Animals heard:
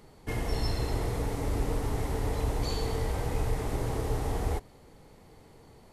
American Robin, Wood Thrush